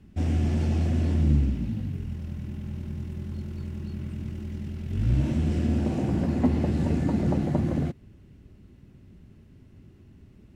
Excavator Right To Left Long
A stereo field-recording of a steel tracked 6 ton excavator traveling from right to left across grassland. Rode NT-4 > Fel battery pre-amp > Zoom H2 line-in.
clank, clunk, diesel, digger, excavator, field-recording, machine, machinery, stereo, tracks, xy